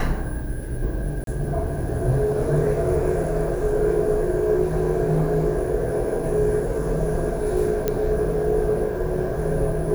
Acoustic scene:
elevator